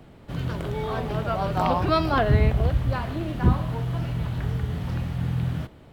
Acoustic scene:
residential area